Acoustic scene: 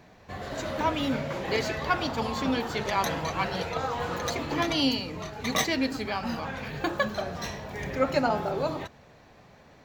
restaurant